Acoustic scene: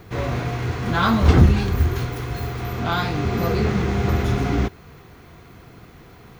subway